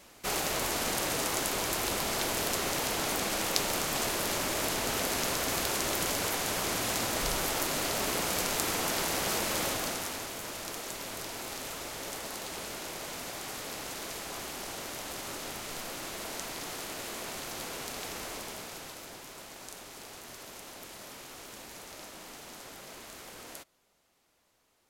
Rain Pluie
Two minutes of rain, you know what to do ;-)
rain, weather, shower